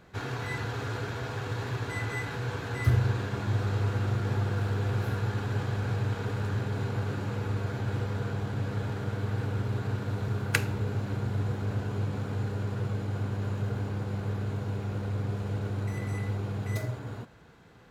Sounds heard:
microwave